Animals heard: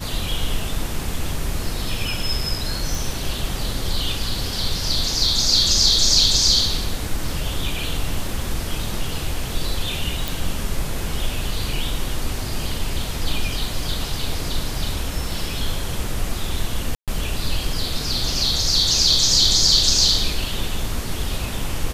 Black-throated Green Warbler, Ovenbird, Red-eyed Vireo